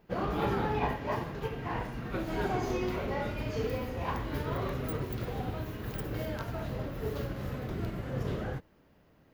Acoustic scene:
subway station